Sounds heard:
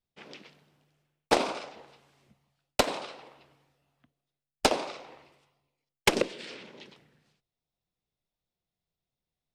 explosion